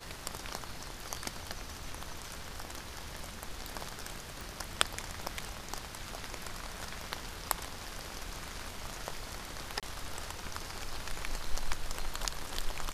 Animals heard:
Winter Wren